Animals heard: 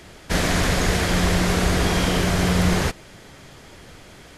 Blue Jay